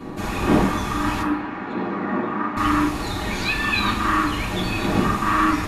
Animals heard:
Gray Catbird